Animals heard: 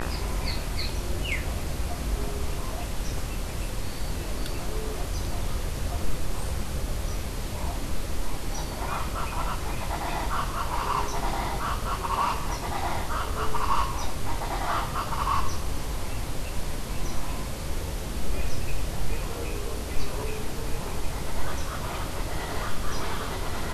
Colombian Chachalaca